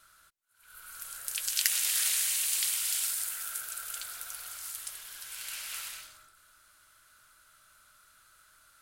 water sea spray E02
A hose spray nozzle spraying while passing the mic. Can be used as sweetener for sea spray hitting the deck of a ship.
hose, nozzle, sea-spray, ship, spray, water